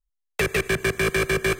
An original sound using a combination of 4 different native instruments synths. Enjoy!
Sound heard in this song!